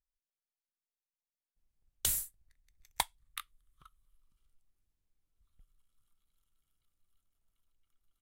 Can Open
Opening can with hand
open, soda, can, drink